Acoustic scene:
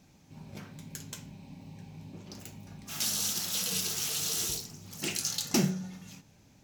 restroom